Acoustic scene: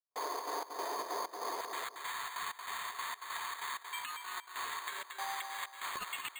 car